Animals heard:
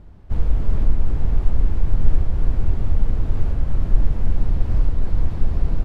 Dark-eyed Junco